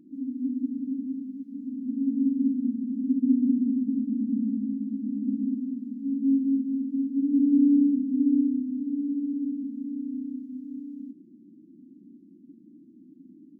Spacesound for the quit hour.